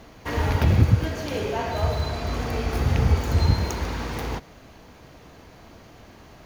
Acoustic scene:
subway station